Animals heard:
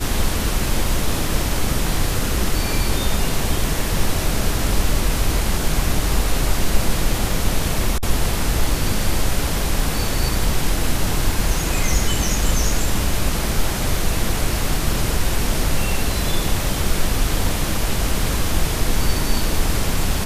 Black-and-white Warbler, Black-throated Green Warbler, Hermit Thrush